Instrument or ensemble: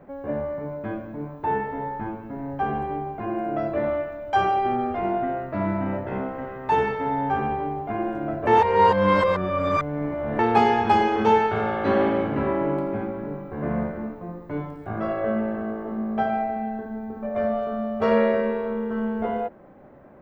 solo piano